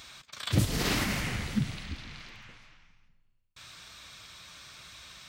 A spell sound to be used in fantasy games. Useful for reviving the dead - in an evil way.
fairy, fantasy, indiedev, videogames, epic, witch, wizard, indiegamedev, video-game, gaming, magical, spell, rpg, gamedev, magician, game, magic, gamedeveloping, game-sound, effect, sfx